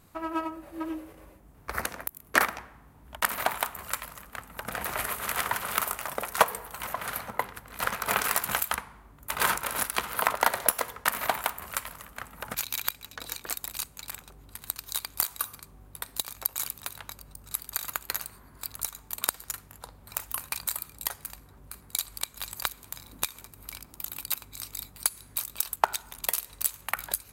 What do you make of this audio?
Junk shop
Hitting things with tiny spoons, rattling costume jewellery and a little bit of ambience.
Recorded with a Tascam DR-05.